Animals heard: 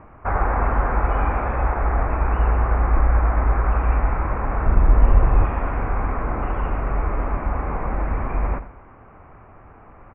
Blue Jay, Red-eyed Vireo